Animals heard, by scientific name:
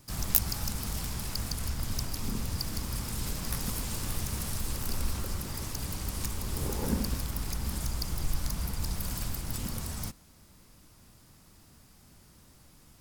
Gryllus bimaculatus